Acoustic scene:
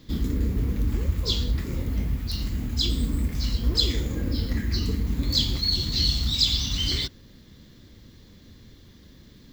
park